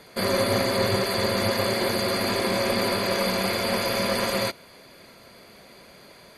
ATM CONTACT bathroom water tap-01
Contact mic attached to tap in a bathroom, you can hear many connecting water activities. Recorded on Barcus Berry 4000 mic and Tascam DR-100 mkII recorder.
atmos, atmosphere, sink, tap, through, water